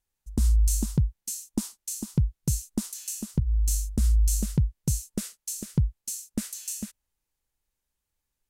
Just some beat